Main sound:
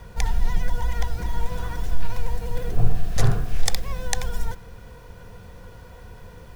mosquito